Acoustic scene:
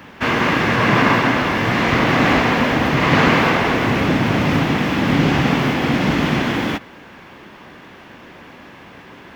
subway station